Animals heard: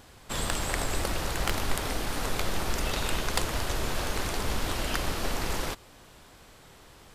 Black-and-white Warbler